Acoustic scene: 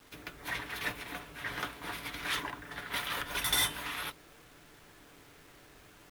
kitchen